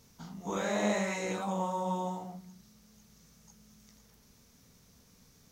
LONG WAY HOME Vocals
A collection of samples/loops intended for personal and commercial music production. All compositions where written and performed by Chris S. Bacon on Home Sick Recordings. Take things, shake things, make things.
bass, percussion, beat, free, looping, Indie-folk, Folk, vocal-loops, loops, piano, original-music, acoustic-guitar, harmony, indie, rock, sounds, drums, samples, voice, whistle, acapella, drum-beat, guitar, loop, synth, melody